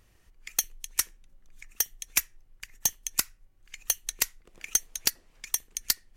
The sound of a Zippo lighter .Only the sound of opening and closing. Very clear and a little fast.